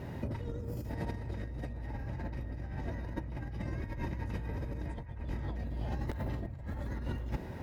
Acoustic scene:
car